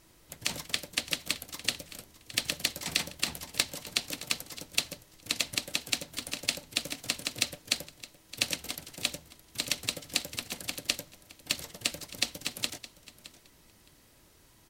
recording of typing on a manual typewriter, a couple of small jams